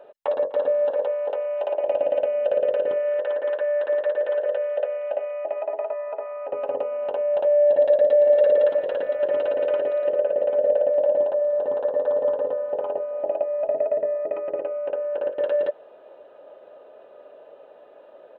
PIEDMONT NEW MEXICO
Electronics, Morse-Code, Science, Signal